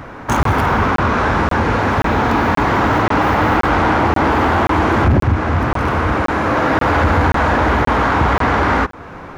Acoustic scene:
street